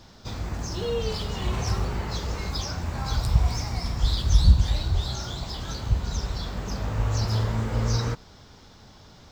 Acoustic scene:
residential area